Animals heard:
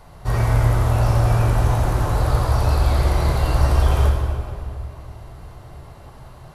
Common Yellowthroat, Gray Catbird